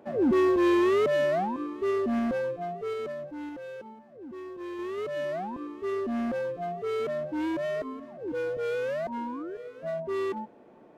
midian gates
i created this sample on my old keyboard.
peace, wierd, lcd